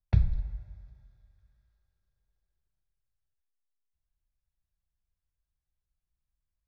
Kick Of God Bed 030
drum, god, home, kick, kit, pack, record, trash